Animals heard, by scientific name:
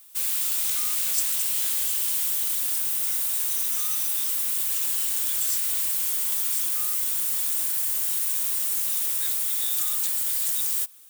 Rhacocleis germanica